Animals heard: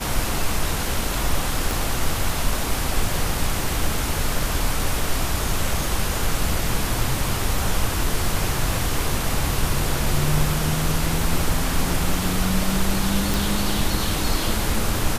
Blackburnian Warbler, Ovenbird